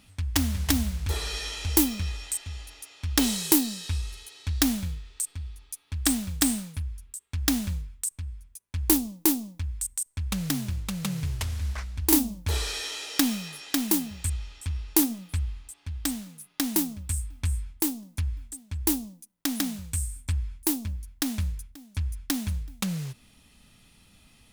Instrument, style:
drum kit, neworleans